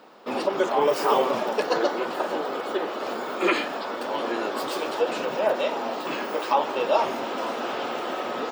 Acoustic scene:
crowded indoor